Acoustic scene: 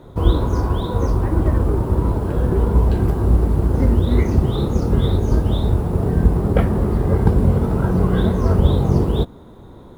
residential area